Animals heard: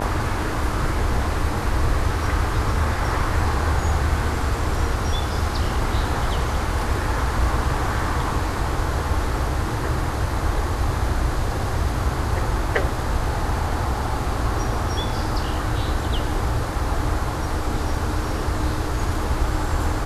Song Sparrow, unidentified bird